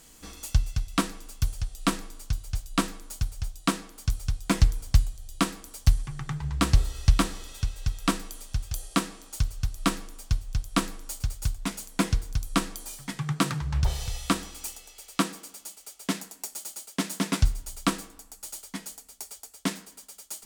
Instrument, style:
drum kit, rock